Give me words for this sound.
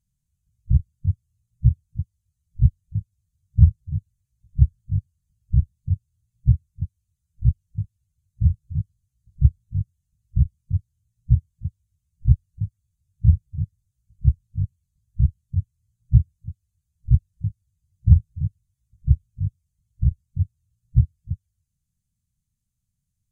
A good, steady, and classic heart beat sound. You may need good bass speakers or earbuds to hear this.